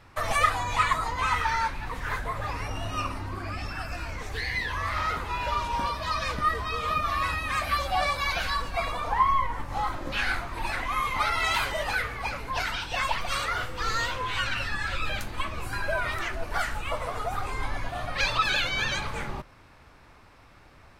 Children playing in a playground in Rome. I used Tascam DR05.